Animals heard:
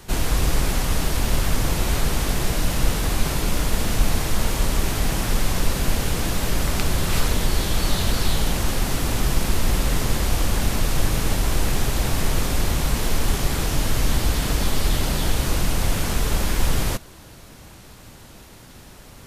Ovenbird